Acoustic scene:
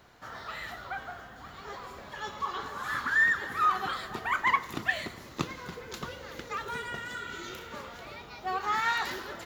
park